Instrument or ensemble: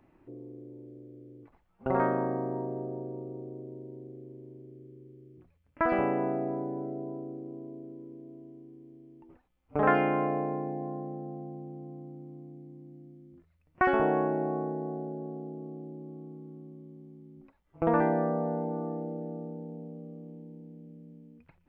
electric guitar